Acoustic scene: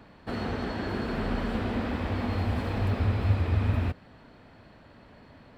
subway station